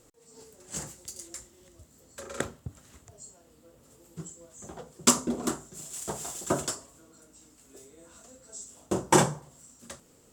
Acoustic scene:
kitchen